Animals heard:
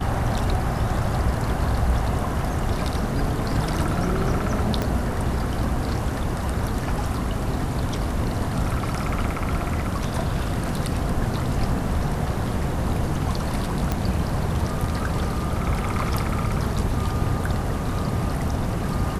Downy Woodpecker